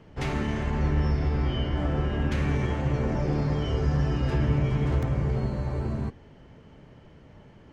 Swelling Deep Bass and Pads
A combination of three different pads with a deep, reverbating sound.